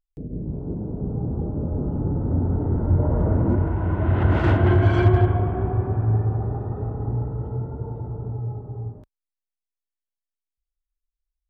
whoosh motron very low
SFX for a sci-fi whoosh.
sfx, whoosh, sci-fi